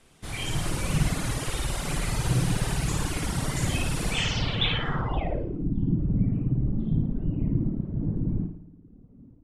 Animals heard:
Black-headed Grosbeak, Orange-crowned Warbler